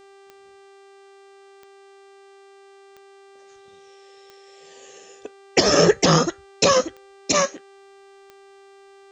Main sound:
cough